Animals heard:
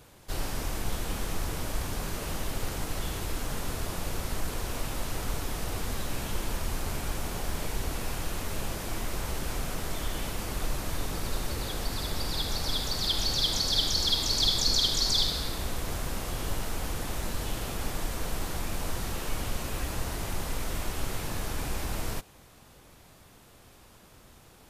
Ovenbird, Red-eyed Vireo